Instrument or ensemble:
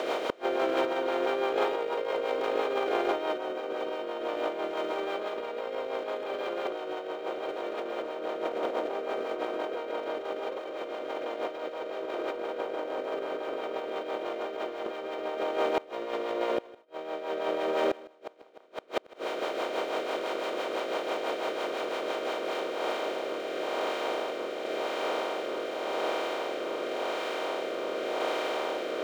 wind octet